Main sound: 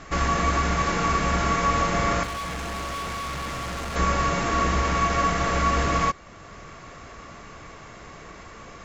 fan